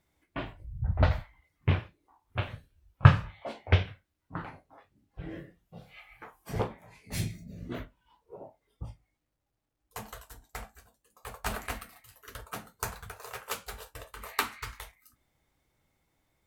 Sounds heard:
footsteps, keyboard typing